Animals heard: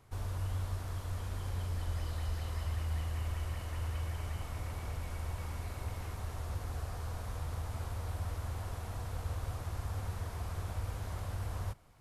Northern Cardinal, unidentified bird